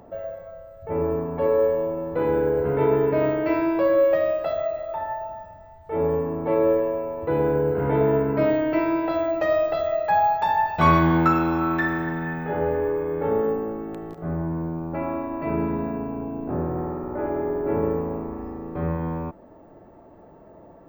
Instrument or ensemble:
solo piano